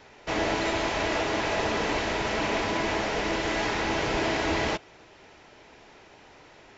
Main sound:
fan